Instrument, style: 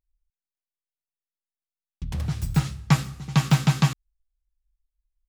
drum kit, funk